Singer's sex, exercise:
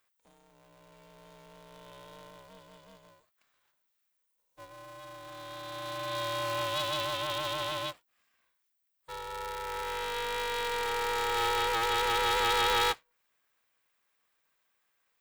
male, long tones